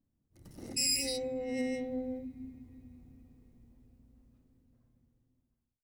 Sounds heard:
screech